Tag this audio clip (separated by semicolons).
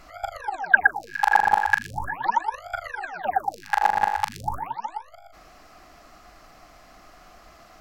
machine; electronic; robot; scan; scifi; sci-fi; malfunction; alien; trill